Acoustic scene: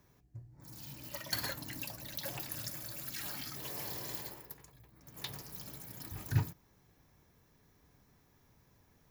kitchen